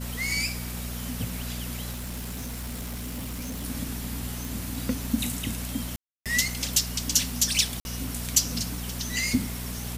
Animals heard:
Lesser Masked-Weaver, White-browed Sparrow-Weaver